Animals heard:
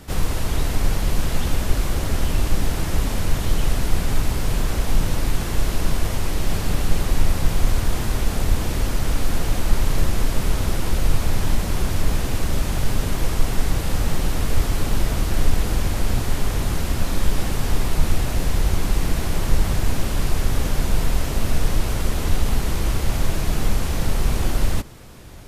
Red-eyed Vireo